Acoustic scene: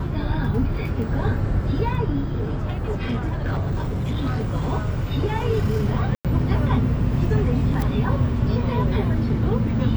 bus